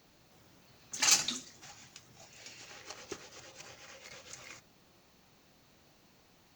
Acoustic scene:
kitchen